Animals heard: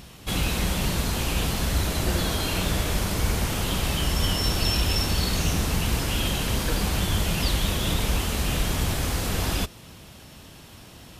Black-throated Green Warbler, Blue Jay, Red-eyed Vireo, Winter Wren